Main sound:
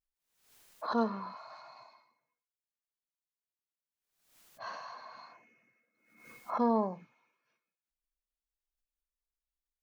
sigh